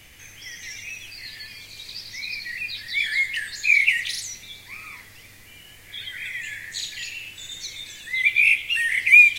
4am on 7th June 2015 in the small rural town of Charbury in the Cotswolds, UK.
At about 3 min 45 sec my neighbour's central heating clicks in for a minute.
An Aeroplane can be heard in the distance from 7 min 30 sec
Church Bells strike 4am at 8 min 26 sec.
Recorded with a stereo pair of AKG C1000s mics into a MOTU8 audio interface. No EQ or other processing.